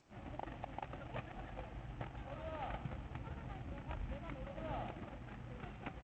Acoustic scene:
park